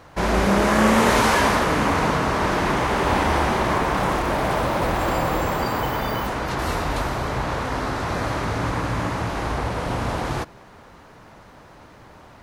Traffic noise at main street in Berlin
Afternoon recording at a main street in Berlin.
My position was near a traffic light. So you can hear the stop and go.
90° angle to the street.
Recorder: Tascam DR-100 MkII
Location: Berlin, Charlottenburg, Main Street
Time: 05.06.2014 ~16:00
Weather: good weather
Mic: internal unidirectional
traffic, berlin, city, urban, light, cars, street, afternoon, noise, people, main, charlottenburg